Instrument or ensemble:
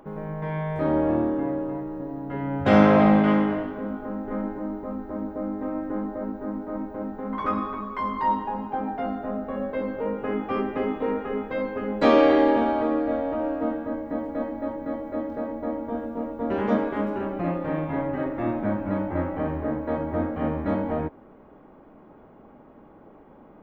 solo piano